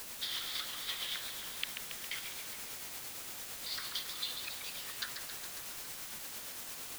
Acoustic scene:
elevator